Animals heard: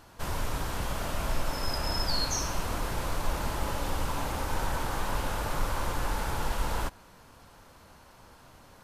Black-throated Green Warbler